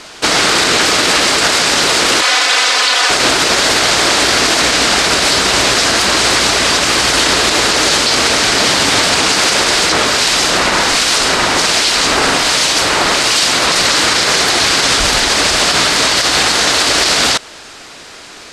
memorial rain more4startrek2
Memorial Day weekend rain and thunderstorm recordings made with DS-40 and edited in Wavosaur. I really want to leave now, please make it stop.
thunder, storm, rain, ambience